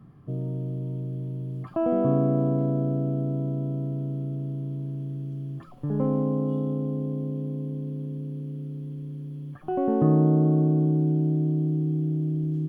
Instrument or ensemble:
electric guitar